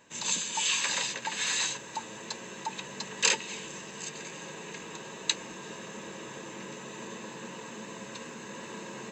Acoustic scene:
car